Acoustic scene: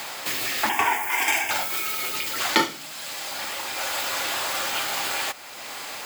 kitchen